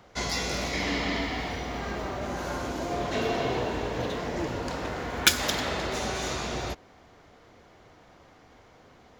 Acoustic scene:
crowded indoor